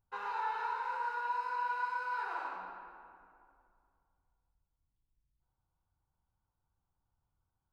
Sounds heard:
screaming, human voice